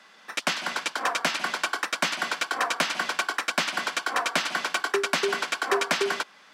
Percussion from my latest trance track